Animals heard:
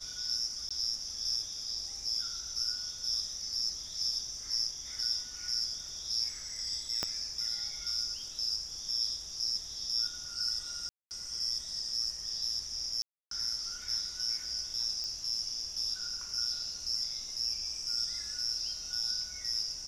Black-faced Antthrush, Buff-throated Woodcreeper, Gray Antbird, Hauxwell's Thrush, Piratic Flycatcher, Screaming Piha, White-bellied Tody-Tyrant, White-throated Toucan, unidentified bird